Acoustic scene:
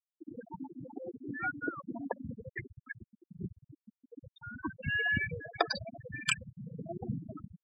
park